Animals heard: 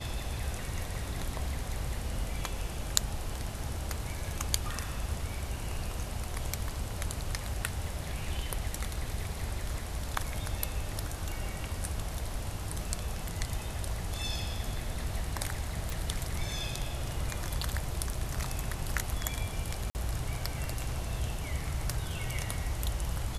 Blue Jay, Northern Cardinal, Red-bellied Woodpecker, Wood Thrush